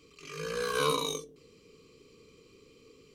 another burp same man
mic-audio, sound